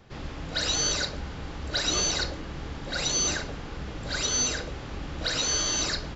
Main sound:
slide rail